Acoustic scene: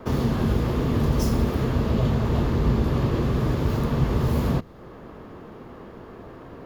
subway